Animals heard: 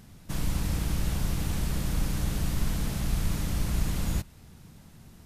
Golden-crowned Kinglet